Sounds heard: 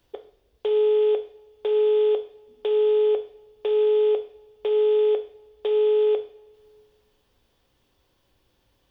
telephone, alarm